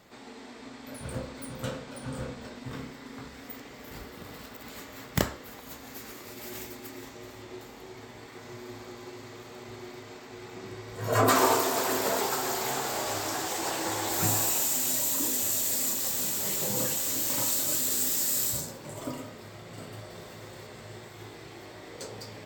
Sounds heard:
light switch, running water, toilet flushing